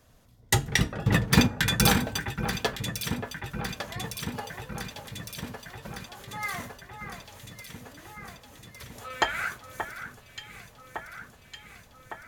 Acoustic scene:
kitchen